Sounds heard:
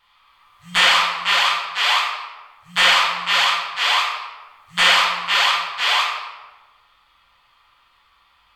alarm